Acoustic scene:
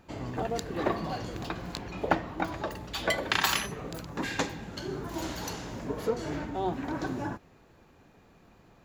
restaurant